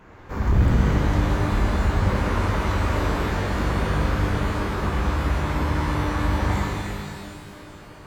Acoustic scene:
residential area